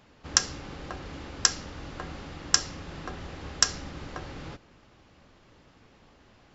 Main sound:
valve